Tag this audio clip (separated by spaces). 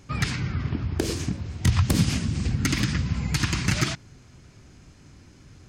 ambience celebration crowd field-recording fireworks Kansas outdoors people sfx stereo Wichita